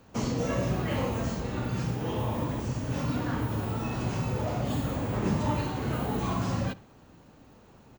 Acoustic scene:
cafe